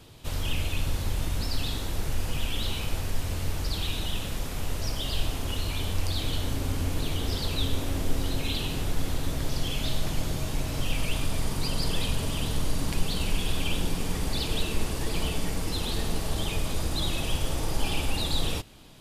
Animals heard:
Red Squirrel, Red-eyed Vireo